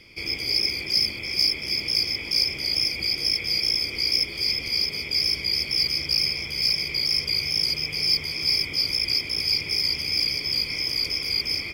sherman 29aug2009tr16
ambient, crickets, california, sherman-island